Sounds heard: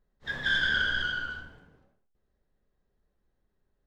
car, vehicle, motor vehicle (road)